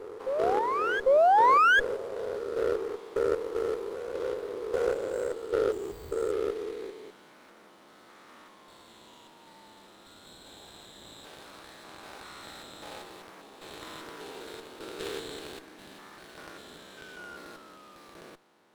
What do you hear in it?
Garden Ambience
For this recording a Placed a Microphone under some trees at the bottom of my garden That are populated with many birds. I live close to a main road and a variety of vehicles can be heard including an ambulance. my cat also makes a brief appearance and can be heard meowing and scratching some wood that was nearby. I Recorded this With a Rode NT-5 placed in a Rode MiniBoom With a regular microphone clip so there is some handling noise During the recording. The microphone was connected to a Zoom H6 Portable recorder.
A high pass Filter, Compression and Clip-gain was used during processing.
Ambient, Ambulance, Birds, Birdsong, Cars, Field-recording, Garden, Nature, owl, Peaceful, Rode-NT-5, Traffic, Truck, Village, ZoomH6